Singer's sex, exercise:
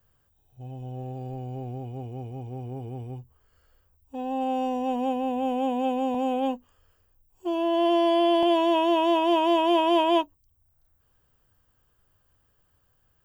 male, long tones